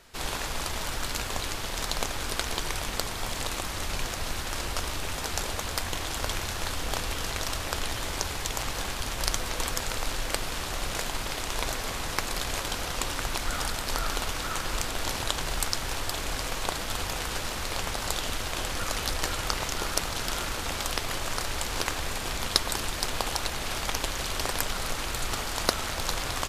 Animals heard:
American Crow